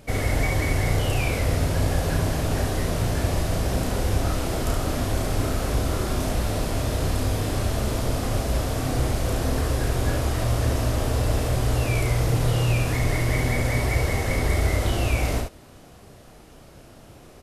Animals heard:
American Crow, American Robin, Northern Cardinal